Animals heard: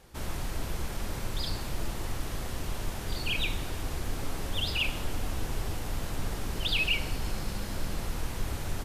Black-throated Green Warbler, Pine Warbler, Red-eyed Vireo